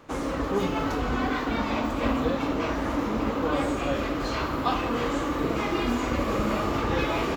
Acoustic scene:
subway station